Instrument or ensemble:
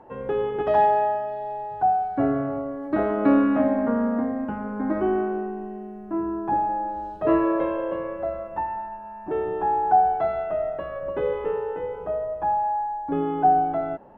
solo piano